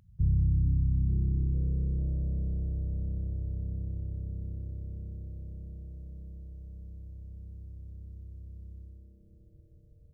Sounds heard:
bass guitar, guitar, plucked string instrument, musical instrument, music